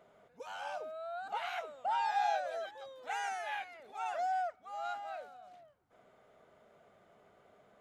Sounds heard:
cheering, human group actions